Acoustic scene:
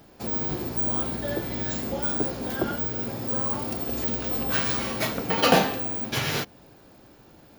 cafe